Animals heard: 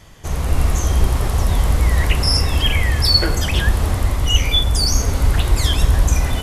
Eastern Kingbird, Gray Catbird